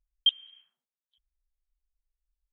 Short beep sound.
Nice for countdowns or clocks.
But it can be used in lots of cases.